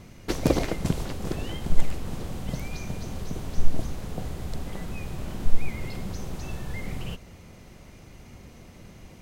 I jogged past the microphone twice myself on a forest path for this sound recording.